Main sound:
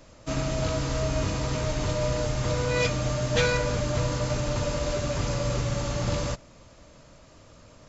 slide rail